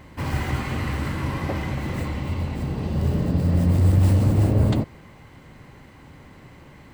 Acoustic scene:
car